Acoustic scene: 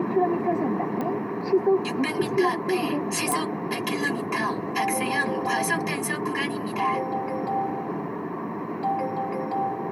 car